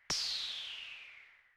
Exotic Electronic Percussion49